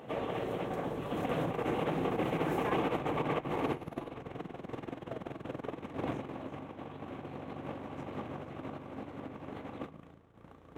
Boat 2022-05-03 19.36.33 In1
Short boat trip to cross the Aberdeen Typhoon Shelter(Aberdeen to Ap Lei Chau) in Hong Kong. Recorded with Sennheiser AMBEO Smart Headset.
field-recording, boat, Hong-Kong, Binaural